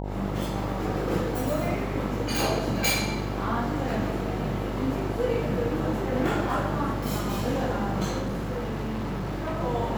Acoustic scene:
crowded indoor